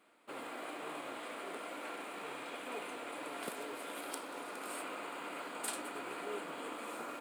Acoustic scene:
subway